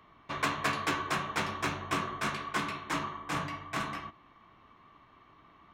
Old Fan Stereo Contact Mic 'unprocessed Blade hits the fan.
Contact, Fan, Mic, Old